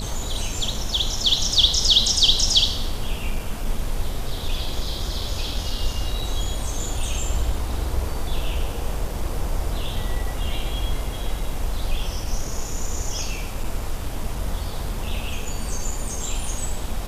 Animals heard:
Blackburnian Warbler, Hermit Thrush, Northern Parula, Ovenbird, Red-breasted Nuthatch, Red-eyed Vireo